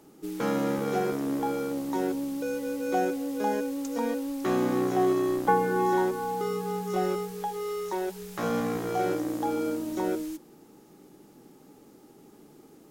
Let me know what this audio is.
CRYING FACES Melody
A collection of samples/loops intended for personal and commercial music production. All compositions where written and performed by Chris S. Bacon on Home Sick Recordings. Take things, shake things, make things.
loop, drums, vocal-loops, Folk, acapella, free, samples, rock, percussion, whistle, melody, acoustic-guitar, voice, indie, harmony, piano, synth, beat, bass, original-music, guitar, looping, loops, drum-beat, sounds, Indie-folk